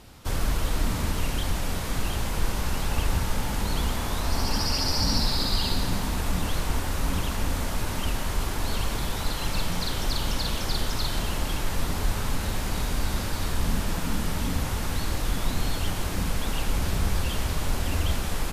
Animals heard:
Eastern Wood pewee, Ovenbird, Pine Warbler, Red-eyed Vireo